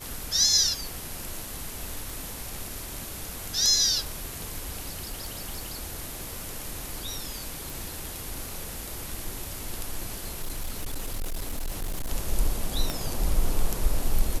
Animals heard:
Hawaii Amakihi